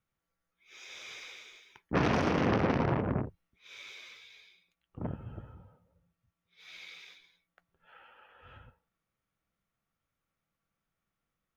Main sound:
sigh